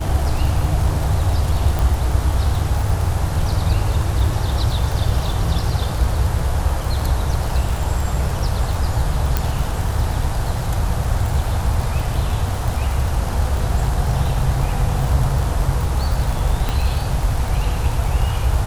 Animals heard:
American Goldfinch, Eastern Wood-Pewee, Great Crested Flycatcher, Ovenbird